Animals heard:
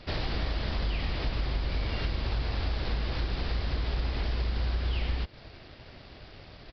Veery